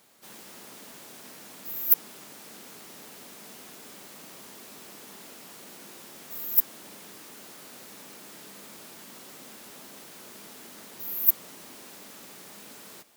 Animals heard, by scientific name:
Poecilimon pseudornatus